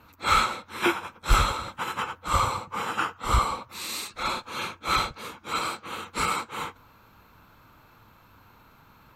Scared Male Heavy Breathing
A man's scared, arrhythmic breathing; good for horror.
Came here to find the sound of a male's scared breathing, couldn't find one I could use and instead recorded myself. Figured I might as well upload it for anyone else who'd need it for their morally questionable projects too, so enjoy!
afraid, breathe, breathing, frightened, heavy, male, scared